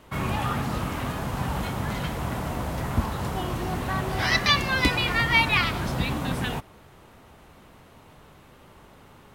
170719 Stockholm RosendahlsTraedgard F
The park area Rosendahls Trädgard in the east of Stockholm/Sweden. It is a sunny afternoon and people are lounging on the picnic meadow, some children are playing football in the midground. Voices, trees, some wind and birds, predominantly crows, feature. Near the end of the recording, a loud motorcycle passes by on the lane some 100m behind the recorder.
Recorded with a Zoom H2N. These are the FRONT channels of a 4ch surround recording. Mics set to 90° dispersion.
city, birds, Sweden, motorcycle, ambience, Europe, surround, field-recording